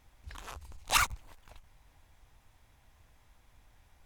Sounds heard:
zipper (clothing), domestic sounds and home sounds